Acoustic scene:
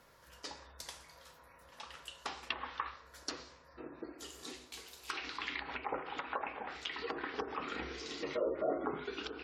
restroom